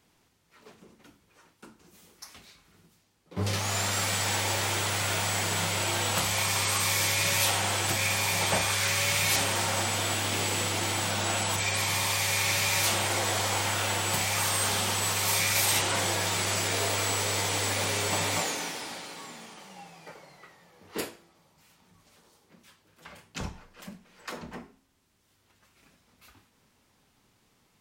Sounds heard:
door open close, footsteps, vacuum cleaner